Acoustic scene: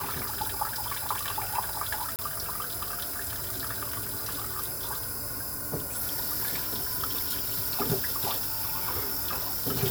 kitchen